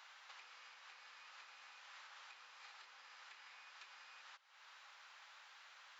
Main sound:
slide rail